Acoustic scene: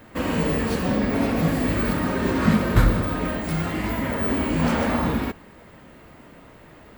cafe